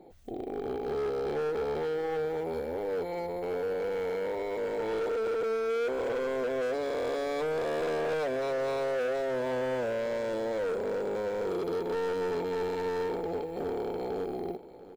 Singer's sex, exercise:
male, scales